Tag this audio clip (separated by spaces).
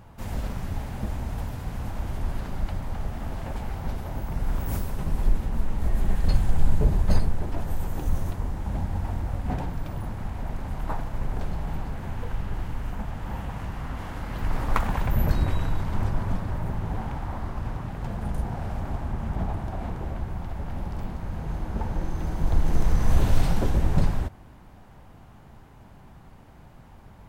construction field-recording korea seoul traffic